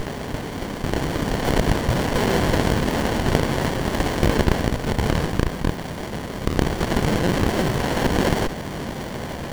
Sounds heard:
sliding door, door, domestic sounds and home sounds